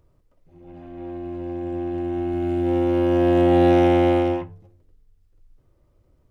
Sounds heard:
bowed string instrument, musical instrument, music